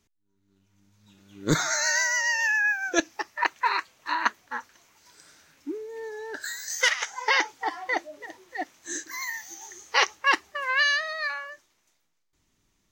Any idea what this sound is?
Aukward smile
Awkward-smile bad-smile smile laughing-loud smiling fun audacity funny
audacity, Awkward-smile, bad-smile, fun, funny, laughing-loud, smile, smiling